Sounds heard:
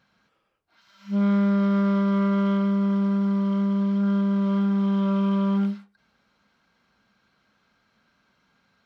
wind instrument and woodwind instrument, musical instrument, music